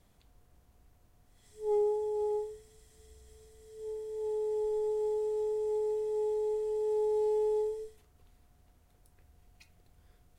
Scale by Duduk (dynamic variation) - Armenian double-reed wind instrument
Recorder: Zoom H4n Sp Digital Handy Recorder
Studio NICS - UNICAMP